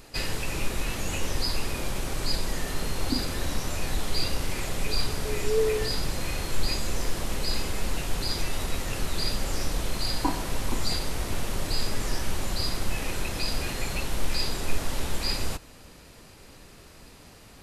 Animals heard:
White-tipped Dove, unidentified bird